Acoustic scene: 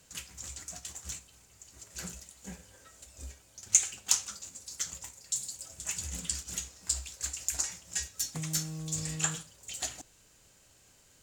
restroom